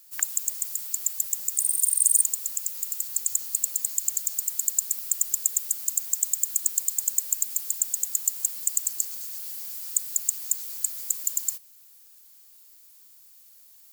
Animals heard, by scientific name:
Decticus albifrons